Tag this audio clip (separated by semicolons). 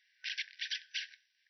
0; egoless; natural; noise; scratch; sounds; vol; zipper